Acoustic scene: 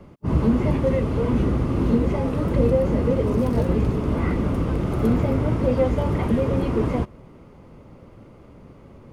subway